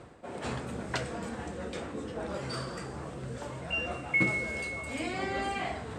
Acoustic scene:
restaurant